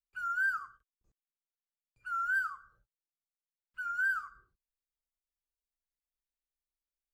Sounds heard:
bird, wild animals, animal